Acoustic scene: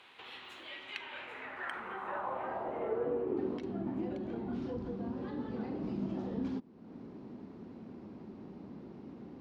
restaurant